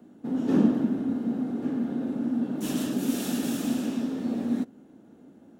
Tube Bank station 140918
Trains entering and leaving Bank Tube station, London. 14th September 2018, 9.30 am. recorded on iPhone 5.
underground, tube, London, train